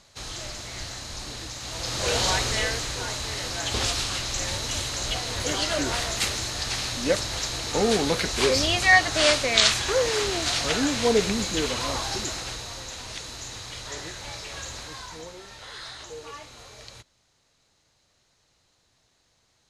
The snake display at the Busch Wildlife Sanctuary recorded with Olympus DS-40.